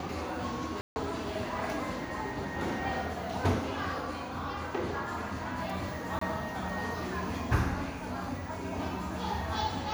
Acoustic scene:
crowded indoor